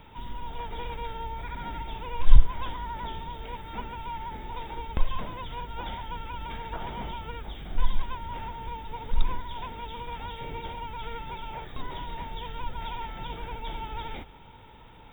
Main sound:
mosquito